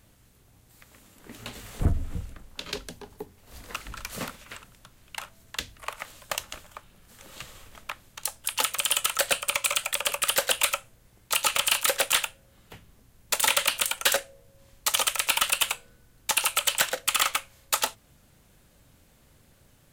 Mechanical Keyboard Typing
Mechanical, clacking, fx, computer, foley, stenographer, clicking, laptop, Field-recorder, mechanical-keyboard, typing, type, stenography, click, keyboard